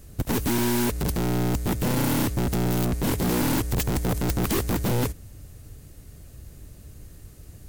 A basic glitch rhythm/melody from a circuit bent tape recorder.